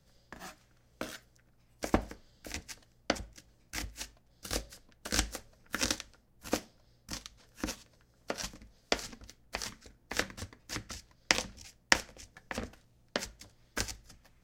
dicing an onion home April2012
I cook almost everyday and I love the crunch of dicing an onion. The recording has a bit of breathing noise and at one point I hit the recorder with my knife, but the bouncing sound it made was actually kind of pretty so I didn't clean it out. Recorded with a ZoomH2 for Dare12.
field-recording, dare-12, onion, repetition, dicing, crunch